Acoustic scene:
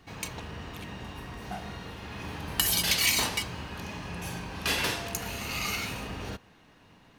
restaurant